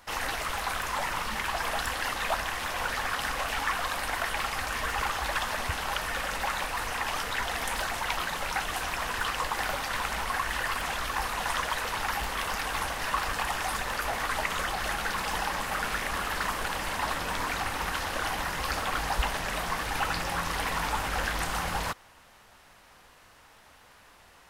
River - Running water 1
River sound recordet with Zoom H1.